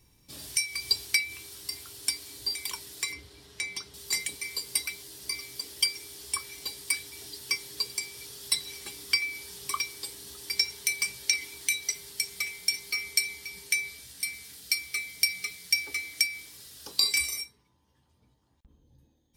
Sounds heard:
cutlery dishes, running water